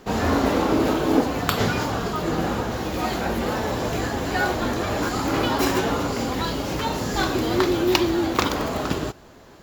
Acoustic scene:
restaurant